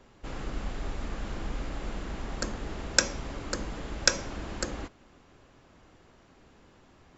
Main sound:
valve